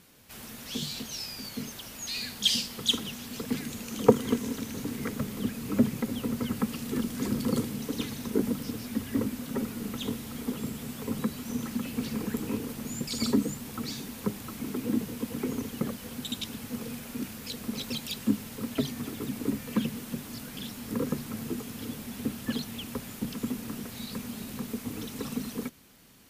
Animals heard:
Rufous Chatterer